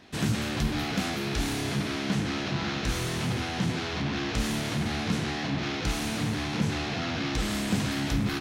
Heavy Metal Riffs - 3HR.MT3
band, bass-guitar, distorted-guitar, distortion, drum-kit, drums, electric-guitar, groove, guitar, guitar-riff, hard-rock, heavy-guitar, heavy-metal, instrumental, intro, lead-guitar, metal-guitar, metal-riff, music, power-chords, rhythm, rhythm-guitar, riff, riffs, rock, rock-guitar, solo-guitar, soundtrack, thrash-metal, trailer